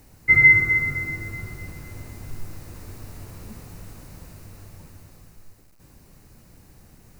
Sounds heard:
piano, keyboard (musical), musical instrument, music